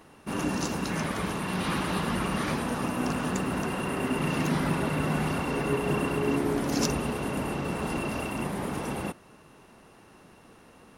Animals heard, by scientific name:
Oecanthus pellucens